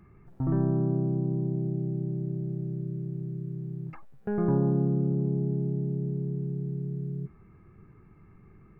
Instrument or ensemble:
electric guitar